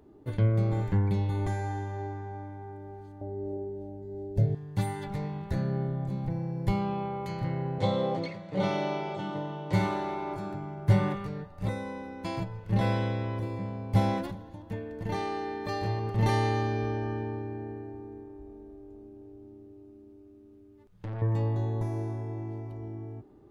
This is easey acoustic composition, plaed by arpeggio